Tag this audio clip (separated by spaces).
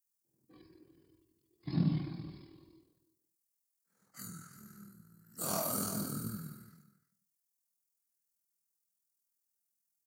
growl beasts roar beast creature snarl growls scary zombie horror monster